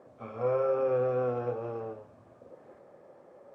Scream recorded with Dell laptop
666moviescream, creature, goof, monster